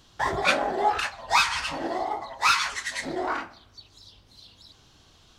black and white ruffed lemur02
Ruffed Lemurs calling, with birds in the background. Recorded with a Zoom H2.